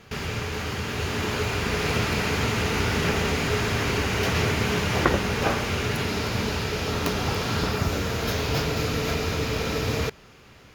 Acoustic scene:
kitchen